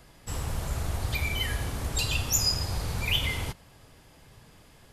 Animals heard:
Gray Catbird